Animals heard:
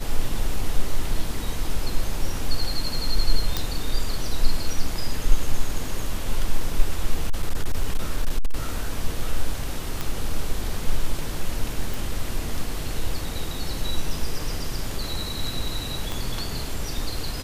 American Crow, Winter Wren